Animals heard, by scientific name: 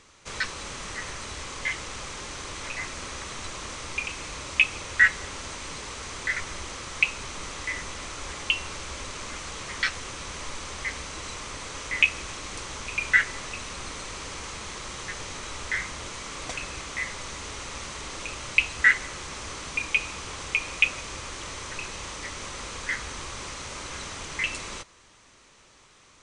Boana bischoffi, Sphaenorhynchus surdus